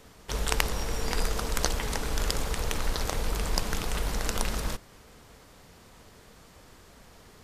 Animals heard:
Black-throated Green Warbler, Golden-crowned Kinglet